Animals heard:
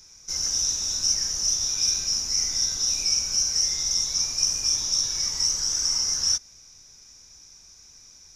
Buff-throated Woodcreeper, Dusky-capped Flycatcher, Fasciated Antshrike, Hauxwell's Thrush, Thrush-like Wren, unidentified bird